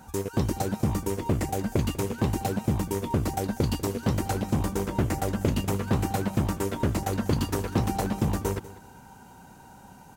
Robotic News Report
catchy, robotic, space, robot, warp, news